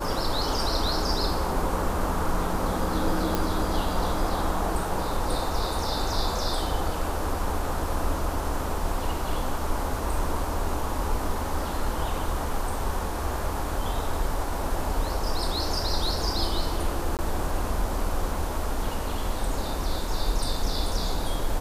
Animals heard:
Common Yellowthroat, Ovenbird, Red-eyed Vireo